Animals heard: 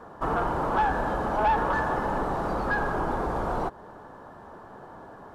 Canada Goose